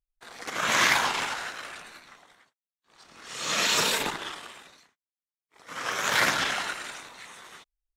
hockey outdoor player skate by various
by, hockey, outdoor, pass, player, skate